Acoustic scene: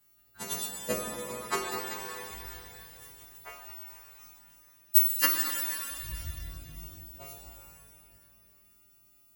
kitchen